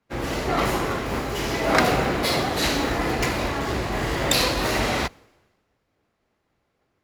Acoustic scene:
restaurant